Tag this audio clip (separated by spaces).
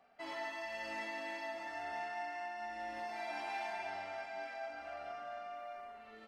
accordion loop music